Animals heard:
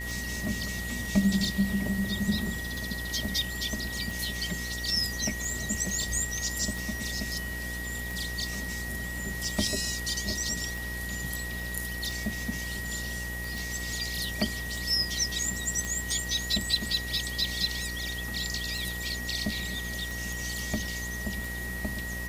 Red-cheeked Cordonbleu, Scarlet-chested Sunbird, Tawny-flanked Prinia